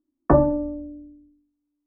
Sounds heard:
bowed string instrument, musical instrument, music